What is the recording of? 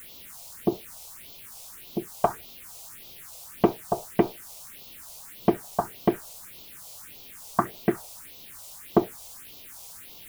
Knocking with knuckles. Recorded with a Blue Yeti.